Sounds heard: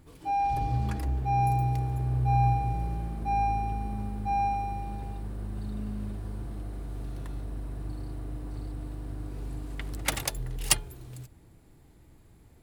engine starting, engine